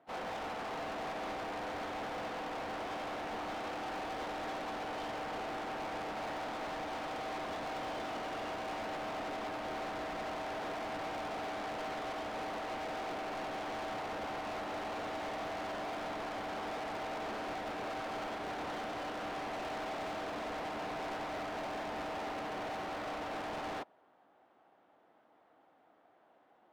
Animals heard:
Black-capped Chickadee, Common Yellowthroat, Purple Finch, Red-breasted Nuthatch